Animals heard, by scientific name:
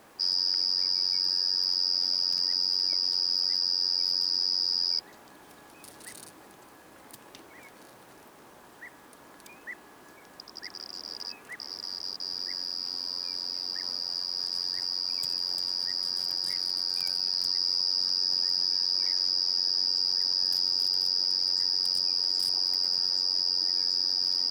Pteronemobius lineolatus